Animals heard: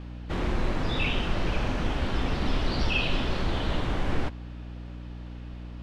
Eastern Wood pewee, Ovenbird, Red-eyed Vireo